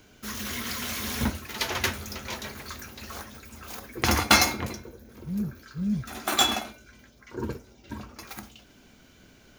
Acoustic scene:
kitchen